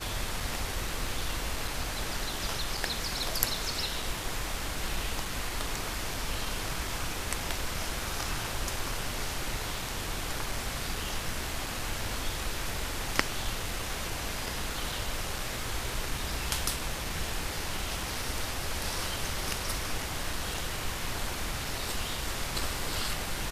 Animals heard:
Ovenbird, Red-eyed Vireo